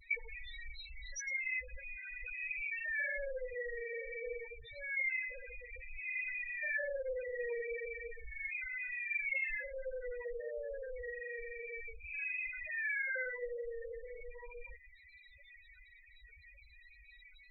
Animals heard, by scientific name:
Adenomera diptyx, Physalaemus albonotatus